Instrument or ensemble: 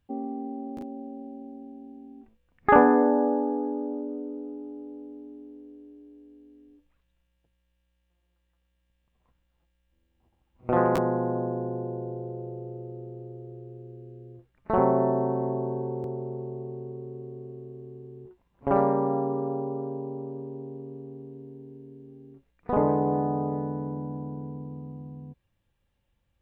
electric guitar